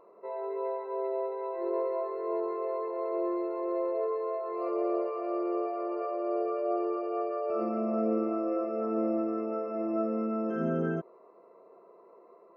Calm Synthesizer, B
Another little play around with synthesizers. This one is a cliche progression that could be used as background ambience for a sorrowful scene. I will never have a use for it, so perhaps someone else will.
It loops once and I have left in the ending reverb so you can loop it yourself without any major reverb clipping. It is at roughly 80BPM and the progression is as follows (in case you wish to add more on top of it):
A minor (ACE)
C major 7 (CEGB)
F major 7 (FACE)
F major add 6 (FACD)
A minor (ACE)
E minor add 6 (EGBC)
F major 7 (FACE)
D minor 9 add 13 (DFACEB)
An example of how you might credit is by putting this in the description/credits:
Originally created on 2nd October 2016 using the "Massive" synthesizer and Cubase.